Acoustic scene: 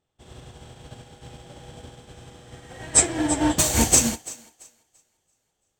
subway